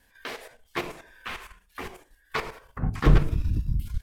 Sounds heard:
door open close, footsteps